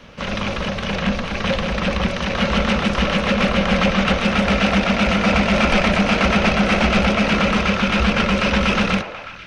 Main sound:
sewing machine